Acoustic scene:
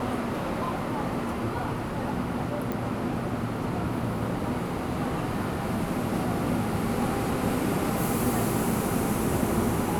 subway station